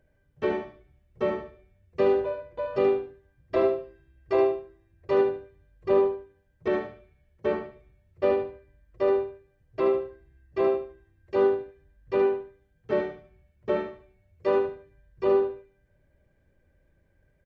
zulu 77 G2 PIANO 3
Roots rasta reggae
rasta, reggae, Roots